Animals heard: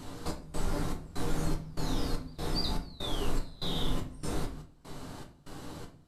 Rufous-collared Sparrow